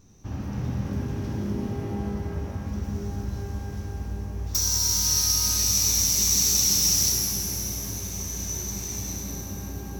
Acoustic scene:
bus